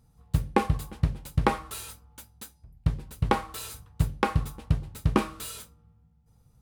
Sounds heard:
drum kit, percussion, musical instrument, music